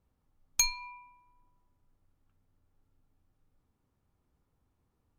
Just a glass ding. Sounds like litte bell.
Microphone AT-2020